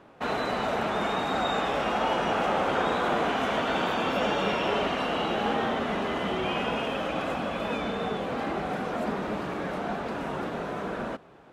Benfica - stadium
The sound of football match in a stadium.
football, match